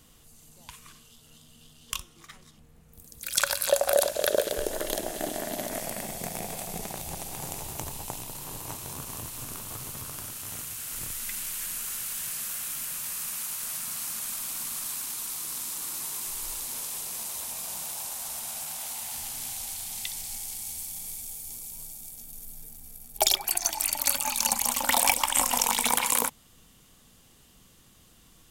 Opening soda can and pouring soda
carbonated, drink, pouring, soda